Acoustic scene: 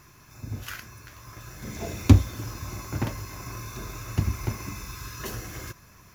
kitchen